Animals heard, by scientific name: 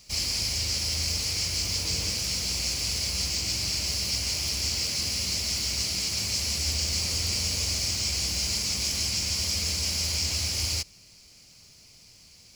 Cicada orni